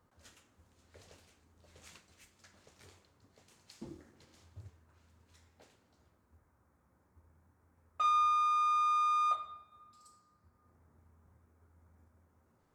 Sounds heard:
bell ringing, footsteps